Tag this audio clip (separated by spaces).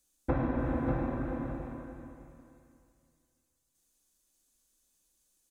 Dramatic Game Impact Machine Metal Reverb Video Video-Game